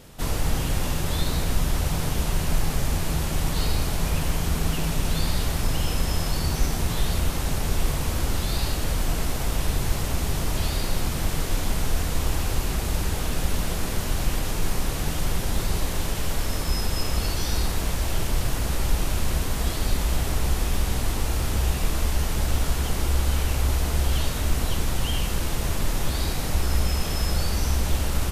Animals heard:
Black-throated Green Warbler, Hermit Thrush, Scarlet Tanager